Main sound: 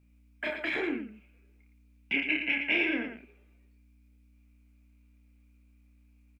throat clearing